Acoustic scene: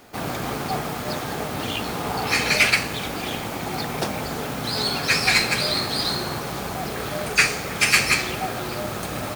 park